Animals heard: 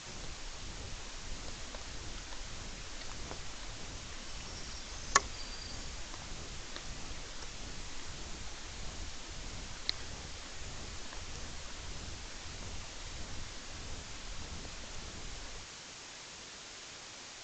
Black-throated Green Warbler, Hermit Thrush